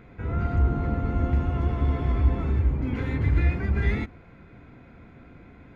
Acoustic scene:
car